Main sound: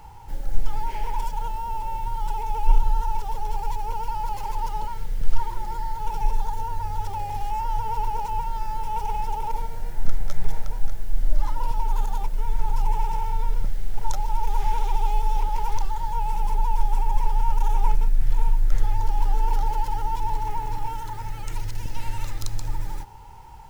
mosquito